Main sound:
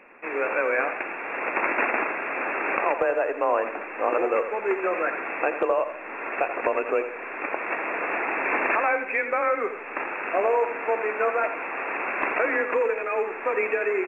speech